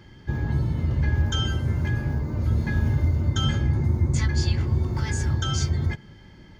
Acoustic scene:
car